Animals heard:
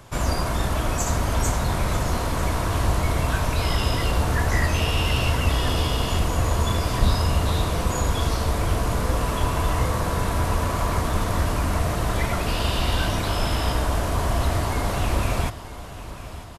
European Starling, Red-winged Blackbird, Song Sparrow